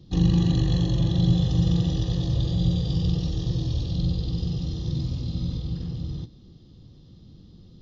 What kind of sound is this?
Tibetan Chant stretched
Tibetan chant played at half speed. This creates a very low pitched grating sound that can't be heard at normal speed. This is most likely a result of the phenomenon of throat singing which involves sustaining multiple pitches at once.